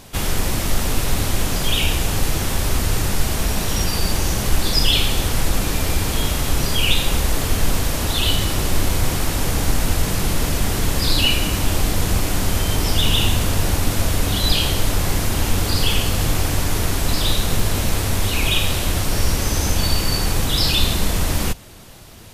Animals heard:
Black-throated Green Warbler, Hermit Thrush, Red-eyed Vireo